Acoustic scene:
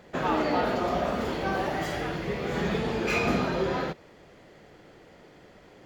crowded indoor